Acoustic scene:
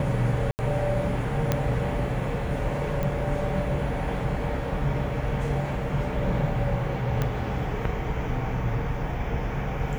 elevator